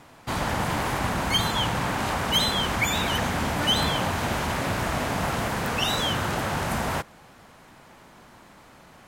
AMB CityPark Day Seagull People
Ambience in the park Lafontaine in Montreal during the day.
park-lafontaine, people, trafic